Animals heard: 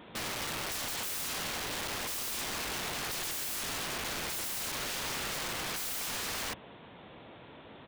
Mourning Dove, Red-eyed Vireo